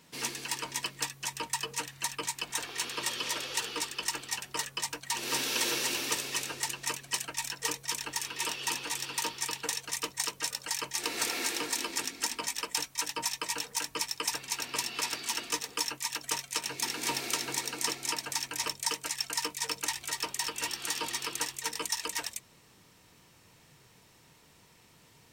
20090405.tictac.breathing.mix
mixed several of my clock tictac sounds to get an effect of ... going crazy, I guess.
machine, tac